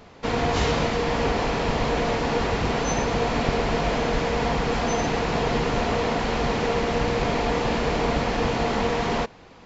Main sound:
fan